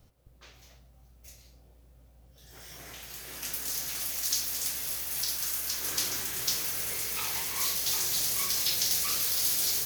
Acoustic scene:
restroom